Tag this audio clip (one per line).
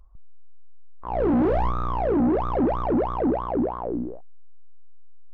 computer
glitch
weird